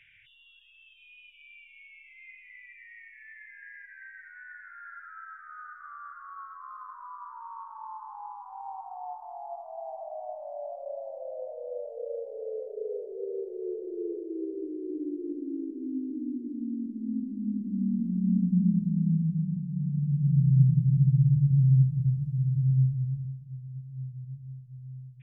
synth space ship landing
landing, ship, space, synth